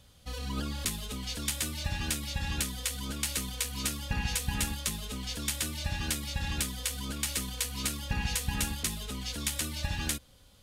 Radio Machine
electronic, machine, noise, radio, robot